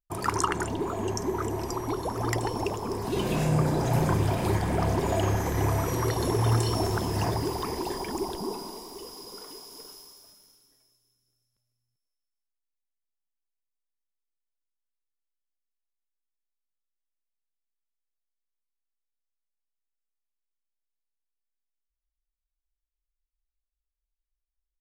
fixed the plumbing
Finally got the toilet fixed, or was that somebody's upset stomach? Based upon "WaterToilet" packby phlagasul, "RBH_Household_Drain" by RHumphries, "20060915.flush" by dobroide, and a few extra bubbles from my Roland XP-10.
flush, toilet, musical, cistern, water, plumbing, 252basics, kidstuf